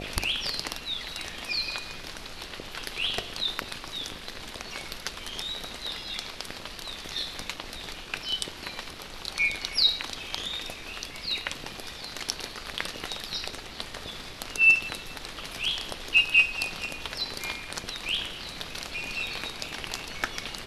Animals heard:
Iiwi, Warbling White-eye